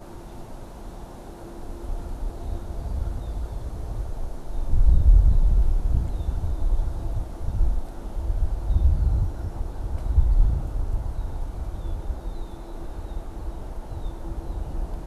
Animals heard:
Red-winged Blackbird